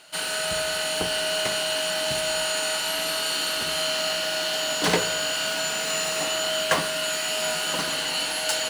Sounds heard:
footsteps, vacuum cleaner